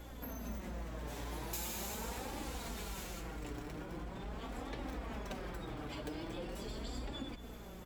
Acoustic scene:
street